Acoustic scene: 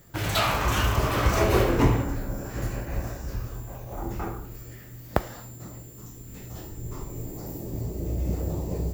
elevator